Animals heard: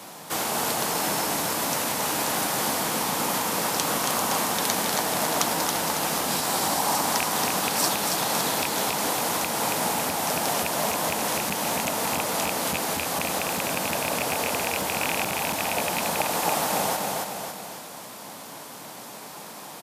Ovenbird